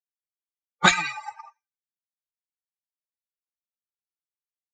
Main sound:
sigh